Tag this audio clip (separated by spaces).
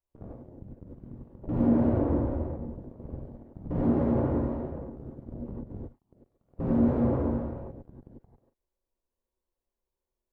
cinematic impact distortion bang horror percussion trashed strike processed explosion pop smack sci-fi drop pow boom shield saturated hit scary percussive industrial